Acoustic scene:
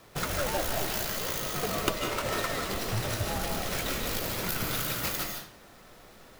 park